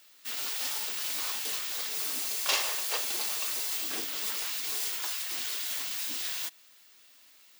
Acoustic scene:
kitchen